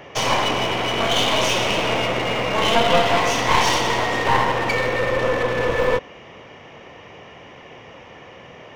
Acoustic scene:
subway station